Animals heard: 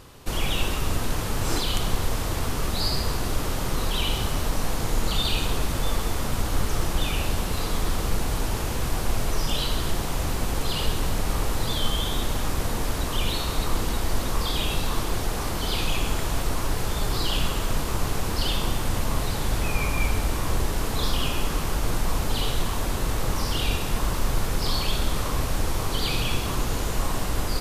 Eastern Chipmunk, Eastern Wood pewee, Red-eyed Vireo, Unknown